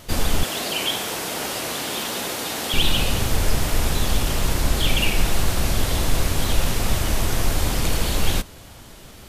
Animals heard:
Red-eyed Vireo, Song Sparrow